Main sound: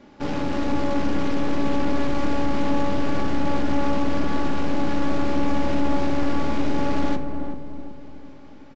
fan